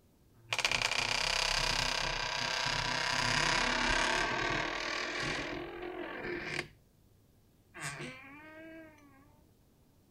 creepy door opening
creepy, door, horror, opening, sinister, spooky